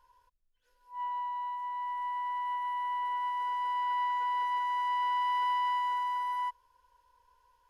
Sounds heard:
wind instrument and woodwind instrument, musical instrument, music